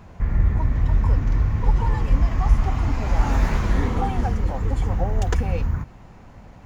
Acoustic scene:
car